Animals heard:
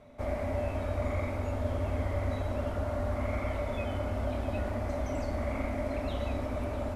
American Robin, Gray Catbird